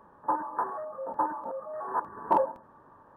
robotnoise1FINAL
Sounds a bit like a robot computing something (obviously a smaller, perhaps friendly or unaligned robot), or a computer, or a grocery store checkout. I originally got this sound from scraping a nail-belt along a plastic chair, and edited the clip in audacity. Enjoy!